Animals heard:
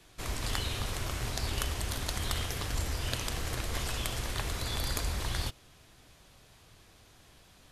Eastern Wood-Pewee, Red-eyed Vireo